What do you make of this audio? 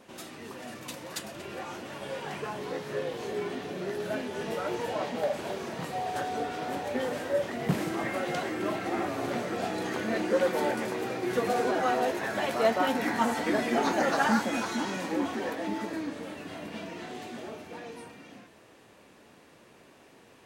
Tokyo - Mall 2
Generic Tokyo shopping mall atmos. Voices, background noise, various sounds coming from shops as I pass etc. Recorded in May 2008 using a Zoom H4. Unprocessed apart from a low frequency cut.
zoom, background, tokyo, ambience, shopping, mall, field-recording, japan, atmos, voice, h4